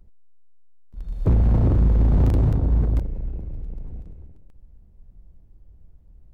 Tension Riser - Steady Bass Rumble Suspense Builder
Sound Effect - Bass Rumble Tension Rise (Wind River Movie)
I've looked for this particular bass tension builder sound effect from the movie Wind River since it came out!! If you've seen that film and you're familiar with the "Standoff" scene, then you'll probably know what sound effect Im referring to... In the background of that most intense ever scene of all time is this bass rumble or tension builder that gives me goosebumps every time I watch it! I've Wanted the original pretty bad because its the best suspense builder(bass rumble) sound Ive ever heard! Although it doesn't seem to exist online even for purchase.
So I tried to recreate it myself! Im a movie scene editor all the way, but im less than amature at audio editing, so please excuse the flaws. All with different tones, speed, and other details trying to recreate as best I could.